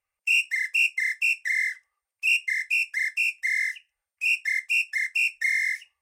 Different rhythmic patterns made by a samba whistle. Vivanco EM35, Marantz PMD 671, low frequences filtered.
brazil, pattern, percussion, rhythm, samba, whistle